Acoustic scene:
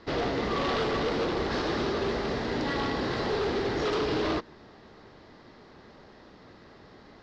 subway station